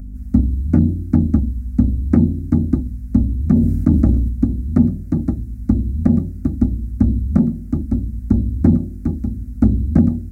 short rhytm and drum bits. Good to have in your toolbox.
bits, fragments, lumps, music, toolbox